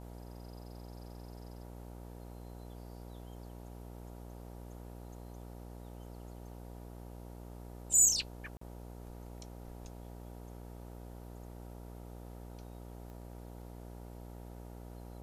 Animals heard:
American Robin, Dark-eyed Junco, White-crowned Sparrow